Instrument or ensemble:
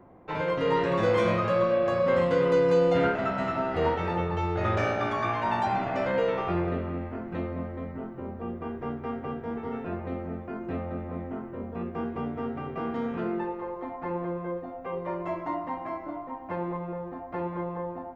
solo piano